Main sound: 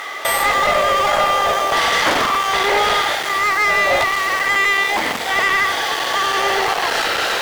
mosquito